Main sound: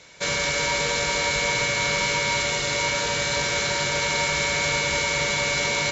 pump